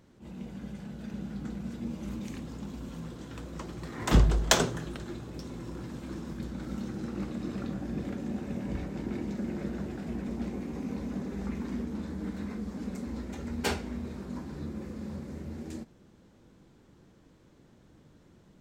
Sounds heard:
light switch, microwave, window open close